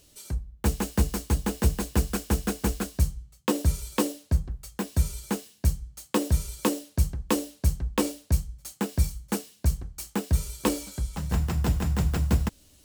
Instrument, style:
drum kit, afrobeat